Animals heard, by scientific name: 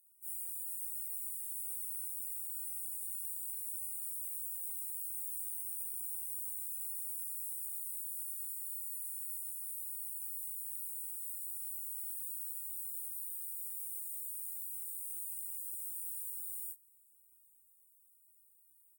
Ruspolia nitidula